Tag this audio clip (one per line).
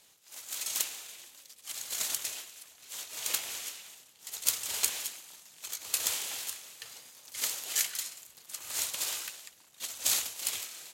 CZ
Czech
Panska